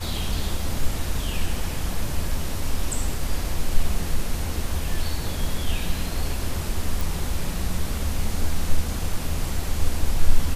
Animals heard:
Eastern Wood pewee, Ovenbird, Veery